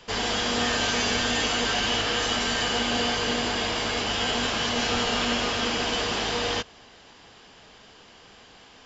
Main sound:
fan